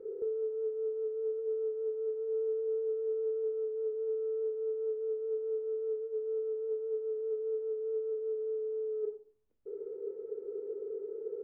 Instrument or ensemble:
ocarina